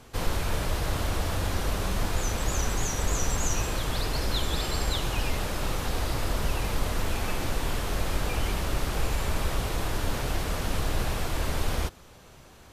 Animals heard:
Black-and-white Warbler, Cedar Waxwing, Common Yellowthroat